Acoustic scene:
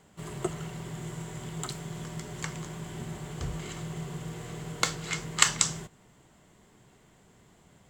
kitchen